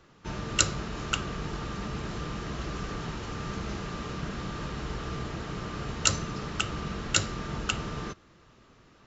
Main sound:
valve